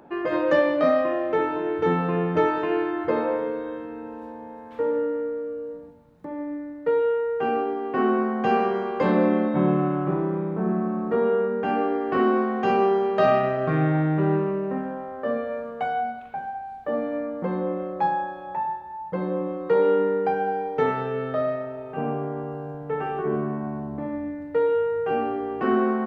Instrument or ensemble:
solo piano